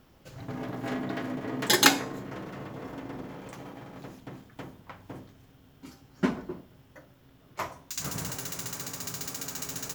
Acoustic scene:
kitchen